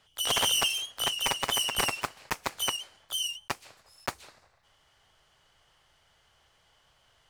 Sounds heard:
fireworks, explosion